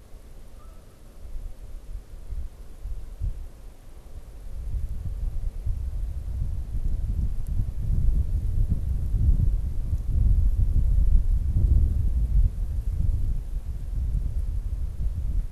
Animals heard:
Canada Goose